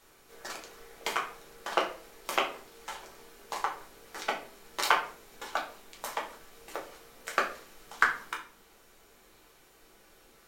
Footsteps walking on the ground